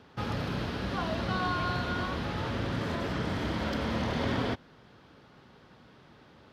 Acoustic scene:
street